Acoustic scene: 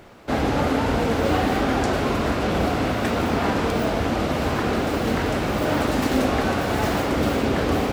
subway station